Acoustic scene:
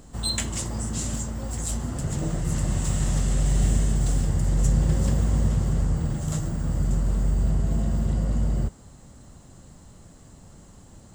bus